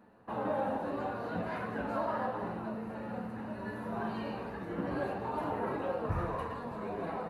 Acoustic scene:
cafe